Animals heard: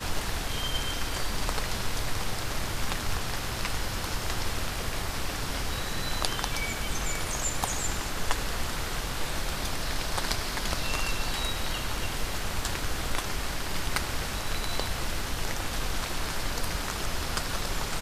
Black-throated Green Warbler, Blackburnian Warbler, Hermit Thrush, Ovenbird